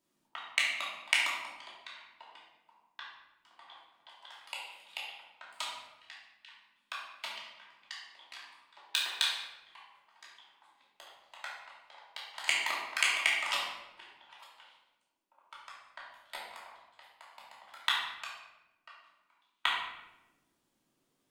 Recording of me playing video games on my xbox controller.